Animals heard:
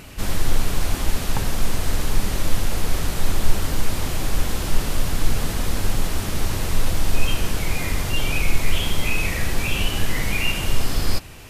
Black-throated Green Warbler, Rose-breasted Grosbeak